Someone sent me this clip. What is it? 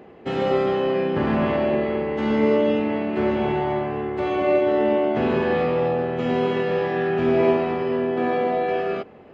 Light Playful sounds3
Wrote/recorded a playful tune using Ableton Live 9.
Pizzicato and Staccato strings done with Native Instrument's Kontact5 player.
Piano and reverb using Ableton's stock plugins
hope this helps and is useful for your next project.
cheers,